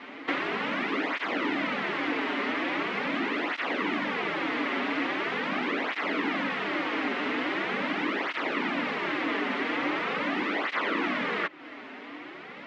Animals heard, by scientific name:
Chorthippus mollis